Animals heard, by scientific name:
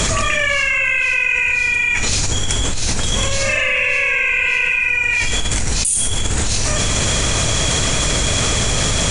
Physalaemus albonotatus